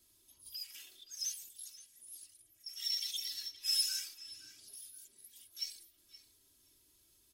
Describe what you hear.
Windows being broken with vaitous objects. Also includes scratching.